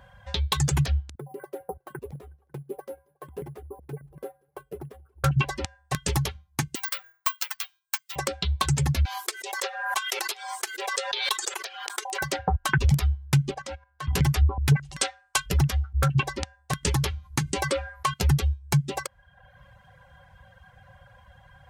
warped djembe mgreel
Formatted for the Make Noise Morphagene.
This reel consists of a spliced drum loop. The final splice is the whole loop without any splices.
Djembe samples, recorded by me, processed with filters and modulated delays.